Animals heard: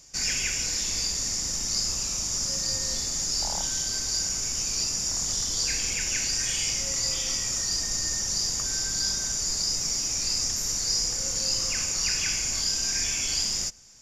Black-faced Antthrush, Buff-breasted Wren, Cinereous Tinamou, Little Tinamou, Ruddy Quail-Dove, unidentified bird